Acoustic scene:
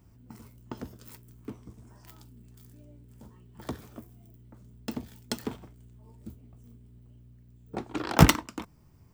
kitchen